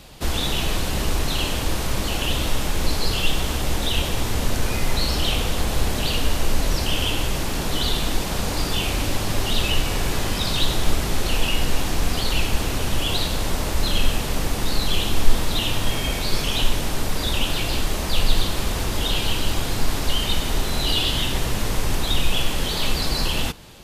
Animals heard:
Red-eyed Vireo, Wood Thrush